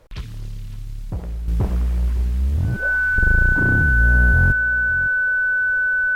res out 12
In the pack increasing sequence number corresponds to increasing overall feedback gain.
automaton, chaos, computer-generated, feedback-system, neural-oscillator, synth